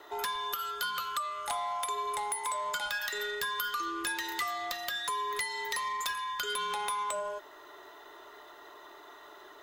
Wind Up Toy
carrousel, childrens-toy, merry-go-round, play, toy, up, wind, wind-up-toy